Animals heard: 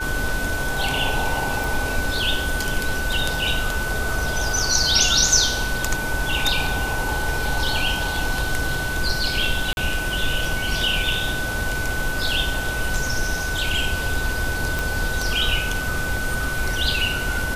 American Crow, Black-capped Chickadee, Chestnut-sided Warbler, Ovenbird, Red-eyed Vireo, Rose-breasted Grosbeak